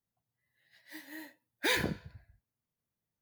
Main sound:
sneeze